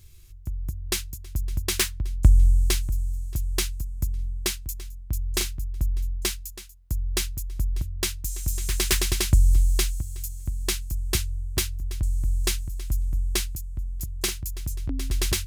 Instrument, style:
drum kit, rock